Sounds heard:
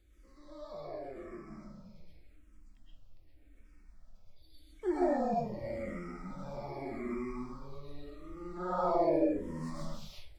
dog, domestic animals and pets, animal